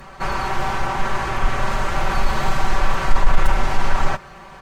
Distant Highway from Train Platform
platform, distant, highway, from